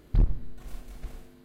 Some random FX Sounds // Dopefer A100 Modular System
fx, modular